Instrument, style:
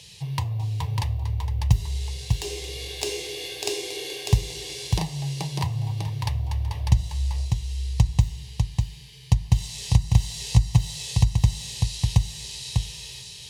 drum kit, rock